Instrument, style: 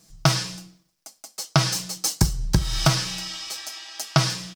drum kit, hiphop